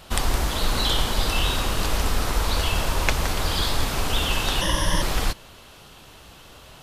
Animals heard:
Red-eyed Vireo